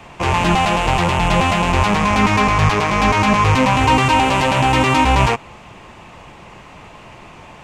Pad and synth arpeggio with flanger effect.
bass, distorted, trance, progression, sequence, melody, techno, phase, flange, strings, 140-bpm, synth, hard, beat, distortion, pad